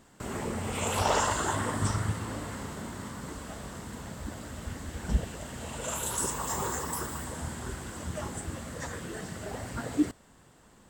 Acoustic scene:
street